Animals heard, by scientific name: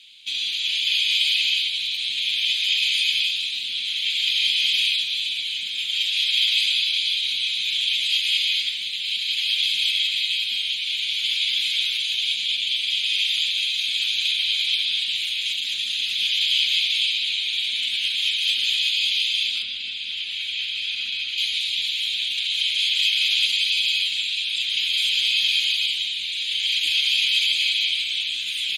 Aleeta curvicosta